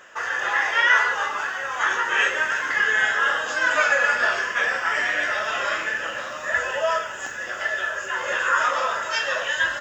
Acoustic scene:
crowded indoor